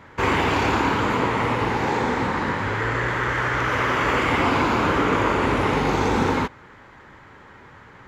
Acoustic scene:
street